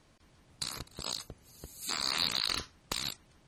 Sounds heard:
fart